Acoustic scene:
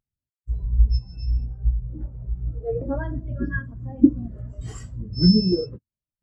restaurant